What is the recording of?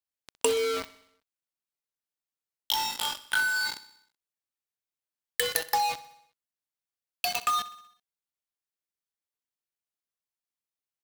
kalimba - simple effect
5 sounds - the first is original, the next 4 are edited sounds.
If you want to use this sound, you have to cut out the section you like.
Instrument - cheap, simple kalimba.
recorded ... by phone :P (xiaomi A2 litle)
Edited in Audacity.